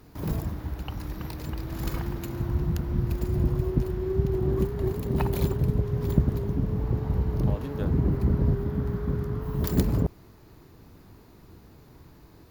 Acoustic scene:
street